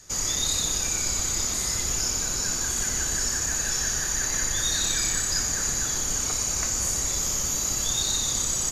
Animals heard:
Buff-throated Woodcreeper, Hauxwell's Thrush, Long-winged Antwren, Piratic Flycatcher